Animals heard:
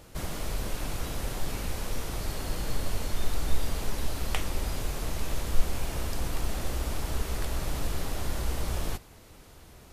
Winter Wren